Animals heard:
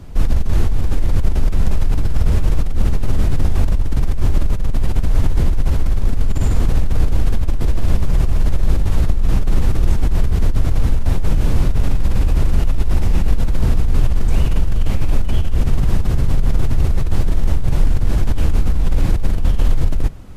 Black-throated Green Warbler, Brown Creeper, Scarlet Tanager